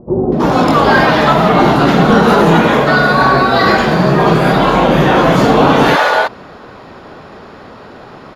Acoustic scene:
restaurant